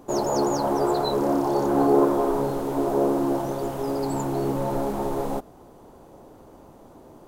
Sk 310308 3 plane wren woodpecker
A spring day in late March 2008 at Skipwith Common, Yorkshire, England. The sounds of a wren, a distant woodpecker, and general woodland sounds including a breeze in the trees.
ambience, atmosphere, bird, bird-song, field-recording